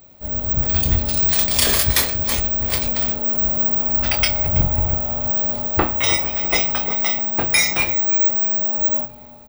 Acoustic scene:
kitchen